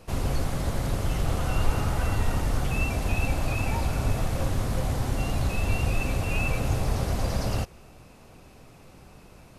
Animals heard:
Tufted Titmouse